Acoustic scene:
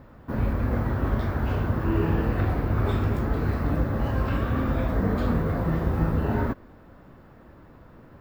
residential area